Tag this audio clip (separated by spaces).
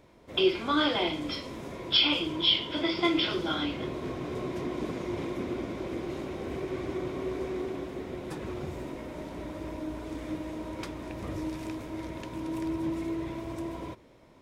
announcement bags beeps bow-road bromley-by-bow close district district-line doors field-recording london london-underground metro mile-end open richmond station stepney-green subway train tube tube-station tube-train underground voice whitechapel